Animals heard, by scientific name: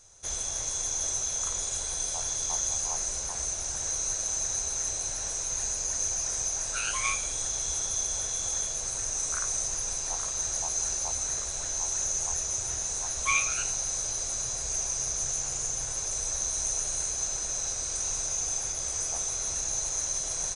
Boana albomarginata, Phyllomedusa distincta